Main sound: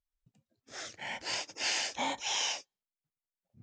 sniff